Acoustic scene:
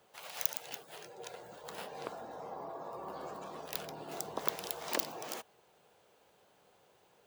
elevator